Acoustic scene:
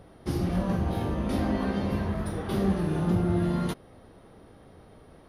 crowded indoor